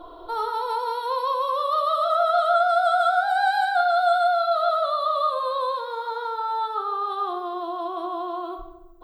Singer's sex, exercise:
female, scales